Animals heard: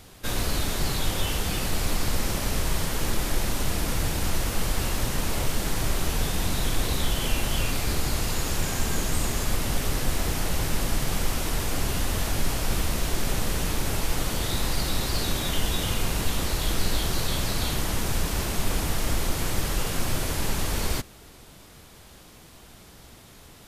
Black-and-white Warbler, Black-throated Blue Warbler, Ovenbird, Veery